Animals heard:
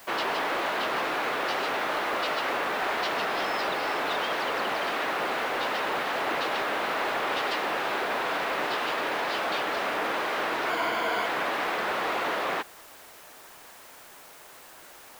White-crowned Sparrow